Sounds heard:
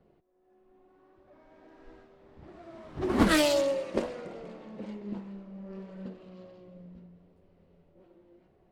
race car and auto racing, accelerating and revving and vroom, car, motor vehicle (road), vehicle, engine